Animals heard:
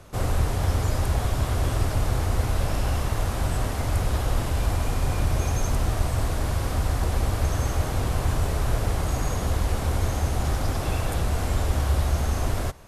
Black-capped Chickadee